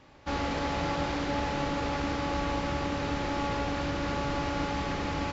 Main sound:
fan